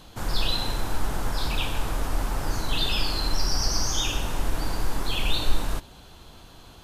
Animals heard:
Black-throated Blue Warbler, Red-eyed Vireo